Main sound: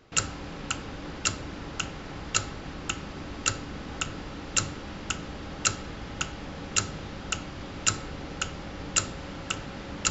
valve